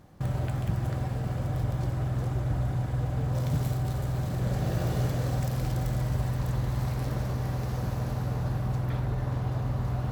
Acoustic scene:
street